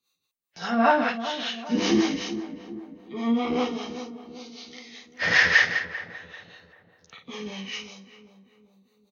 voice of user AS026857